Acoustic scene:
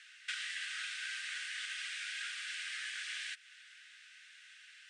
restroom